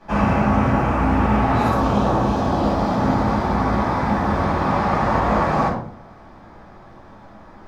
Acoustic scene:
street